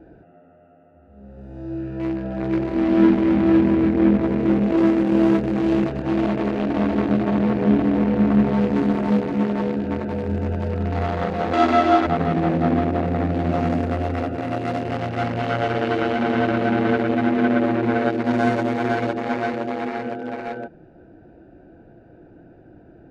dark athmosphere fbone
Another dark soundscape.